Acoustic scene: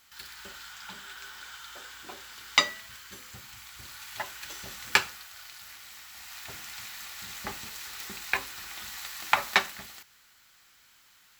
kitchen